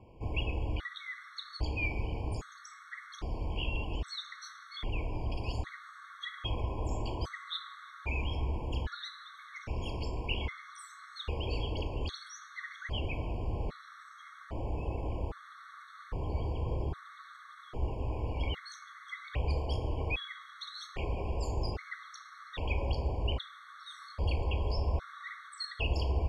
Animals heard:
Eastern Towhee, Gray Catbird